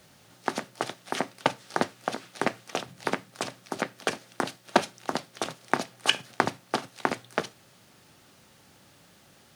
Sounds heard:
run